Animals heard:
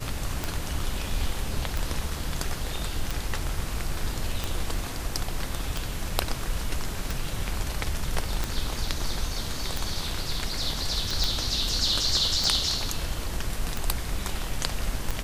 Ovenbird, Red-eyed Vireo